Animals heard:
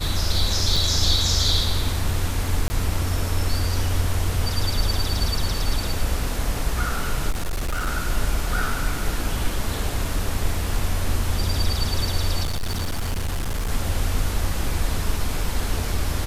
American Crow, Black-throated Green Warbler, Dark-eyed Junco, Ovenbird